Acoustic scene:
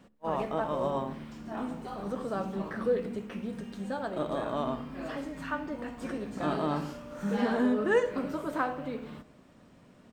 crowded indoor